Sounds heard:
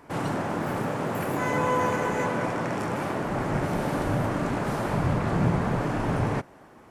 traffic noise and roadway noise, vehicle horn and car horn and honking, car, motor vehicle (road), vehicle, alarm